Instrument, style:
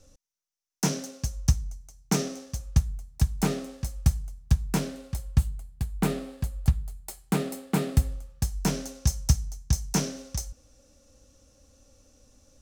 drum kit, rock